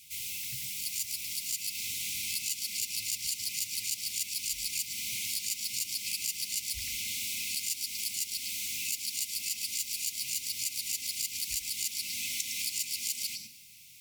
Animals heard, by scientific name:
Tessellana tessellata